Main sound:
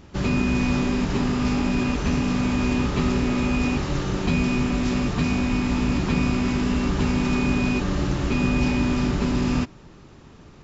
slide rail